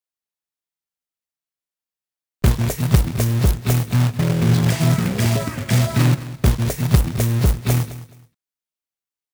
call and response xtra bass
Same as Call and Response only with extra bass, Duh!